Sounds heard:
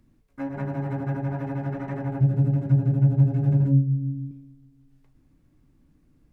bowed string instrument, musical instrument, music